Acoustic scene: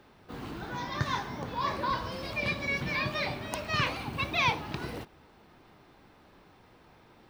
residential area